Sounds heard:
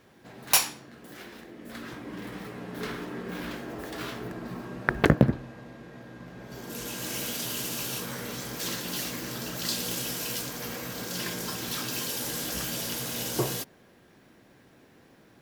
footsteps, light switch, running water